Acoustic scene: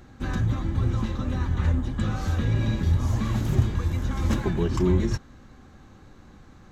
car